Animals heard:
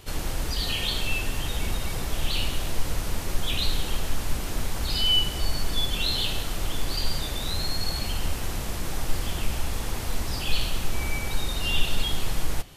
Eastern Wood pewee, Hermit Thrush, Red-eyed Vireo